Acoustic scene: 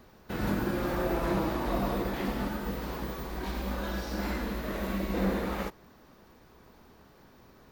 elevator